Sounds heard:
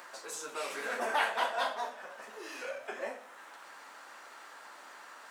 laughter, human voice